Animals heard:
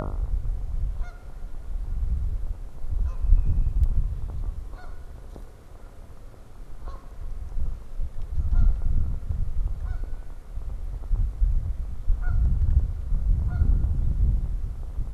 Canada Goose